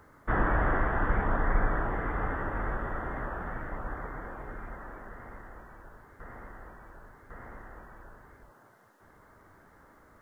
spaceship fly over
The possible sounds of a massive ship hovering from above
alien, ambience, sci-fi, spaceship, drone, space, deep, atmosphere